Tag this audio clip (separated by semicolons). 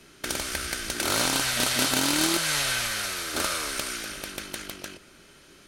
sawing; cutting; chainsaw; saw